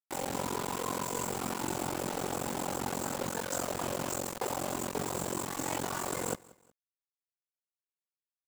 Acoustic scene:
subway station